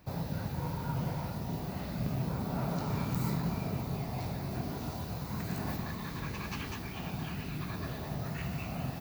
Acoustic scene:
park